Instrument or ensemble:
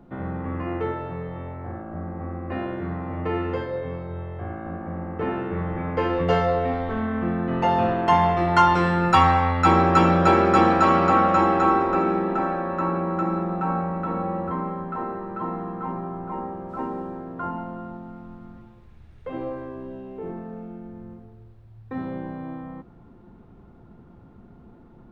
solo piano